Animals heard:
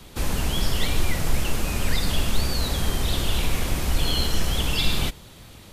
Eastern Wood pewee, Red-eyed Vireo, Rose-breasted Grosbeak